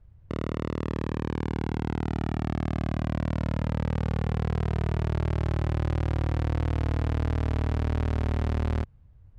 Sounds from an analog sound device called 'The Benjolin' a DIY project by Rob Hordijk and Joker Nies. Sometimes recorded in addition with effects coming from a Korg Kaoss Pad.
sound, hardware, circuit, analog, noise, electronic, synth, benjolin